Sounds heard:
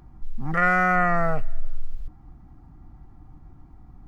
livestock and farm animals and working animals, animal